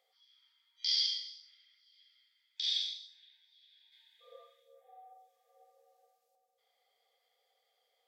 Tapping of a metal slide with effects added. Recorded using a laptop mic.